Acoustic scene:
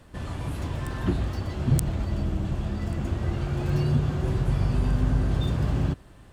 bus